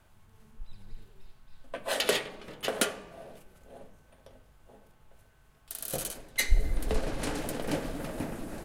Unlocking Large Metal Door
Large metal door being opened in theatre.
chains, clang, door, effects, hit, large, metal, metallic, ominous, opening, sfx, steel, ting